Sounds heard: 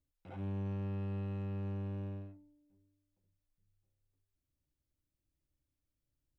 bowed string instrument, musical instrument, music